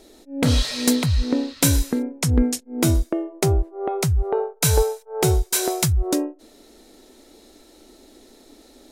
Chill Videogame Music
videogame, loop, chill, music, relaxed